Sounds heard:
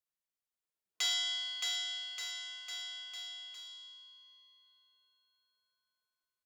bell